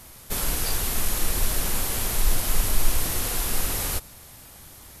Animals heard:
Hawaii Amakihi